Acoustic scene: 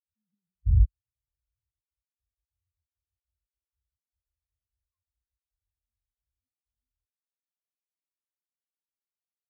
park